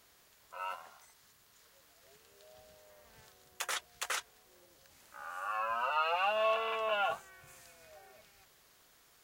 20100910.deer.watchers
inside a car, someone (Gustavo) takes pictures of roaring male Red-deer at Donana National Park (S Spain). The camera was a Nikon D300 with telephoto lens. Sennheiser MKH30 + MKH60 into Shure FP24 preamp, Olympus LS10 recorder. Decoded to mid-side stereo with free Voxengo VST plugin.
photography, field-recording, safari, nikon, shutter, camera, red-deer, male, nature, donana, rut, sex, roaring